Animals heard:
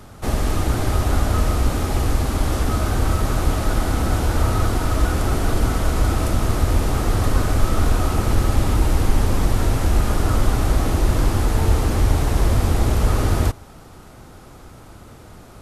Canada Goose